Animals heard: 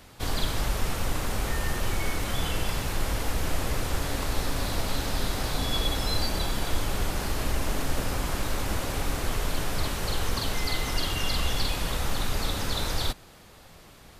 Hermit Thrush, Ovenbird